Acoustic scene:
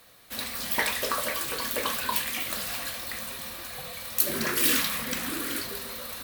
restroom